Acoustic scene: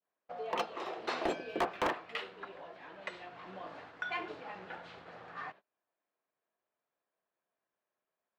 restaurant